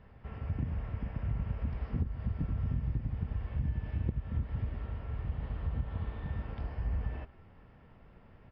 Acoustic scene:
residential area